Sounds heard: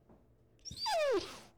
dog, domestic animals and pets, animal